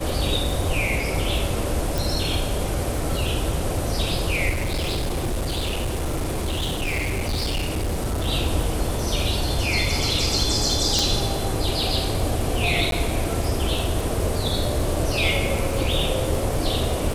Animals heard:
Ovenbird, Red-eyed Vireo, Veery